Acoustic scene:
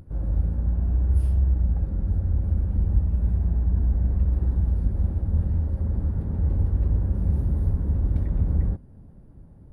car